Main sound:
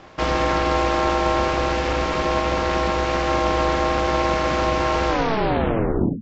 fan